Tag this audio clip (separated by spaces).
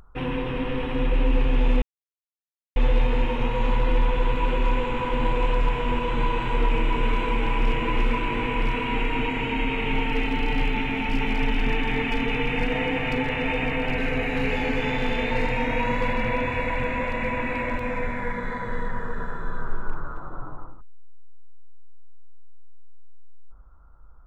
ambient horror